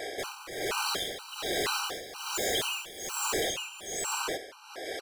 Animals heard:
Black-throated Blue Warbler, Blackburnian Warbler, Red-eyed Vireo